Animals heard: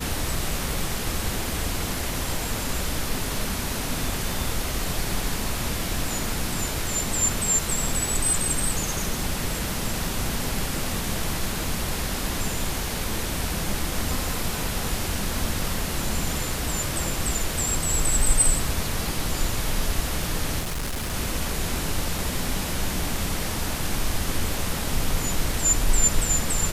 Golden-crowned Kinglet, Mountain Chickadee